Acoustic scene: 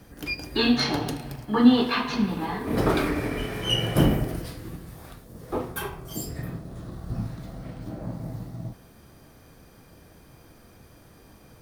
elevator